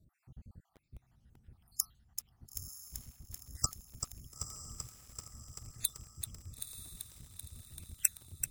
Lighter Flick
Flick my bic.
bic, lighter, my